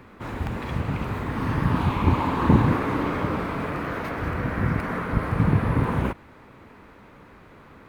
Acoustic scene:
residential area